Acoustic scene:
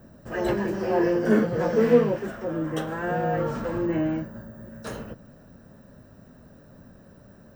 elevator